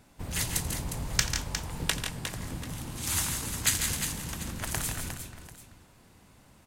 Part of my late morning walk on August 31 with my long fiberglass NFB white cane, 3 block lengths of walking around the block. It starts on a broken sidewalk mostly covered by grass, so my cane is quiet. Then I hit normal sidewalk a bit before I turn on the first of 2 brick streets. At about 03:00 you start to hear some traffic on the busier of the 2 brick streets. They're not yellow brick roads, but Atchison Kansas is known for them. Birds, crickets, daytime cicadas and my cane hitting different things like sidewalk, leaves near the edge of the sidewalk, a big square trash can, and at 04:39, the top of a low brick wall which at 04:52 I sit down on for a minute. Some sort of heavy machinery can be heard in the far distance. I get back up and continue walking. I clip the recording just before I hit a rough spot that rattles my mic. Just before that a dog is barking in the distance.
Atchison, atmosphere, barking, birds, blind, breathing, brick-road, brick-street, brick-wall, cicadas, city, crickets, dog, fiberglass, field-recording, footsteps, Kansas, leaves, light-wind, neighborhood, shoes, small-town, soundscape, summer, tennis-shoes, traffic, visually-impaired, walk, walking, white-cane